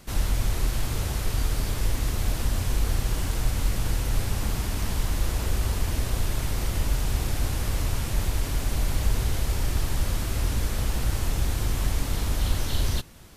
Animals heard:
Ovenbird